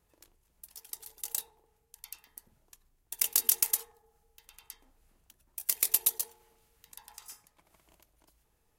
Here are the sounds recorded from various objects.
mysounds, france, square, rennes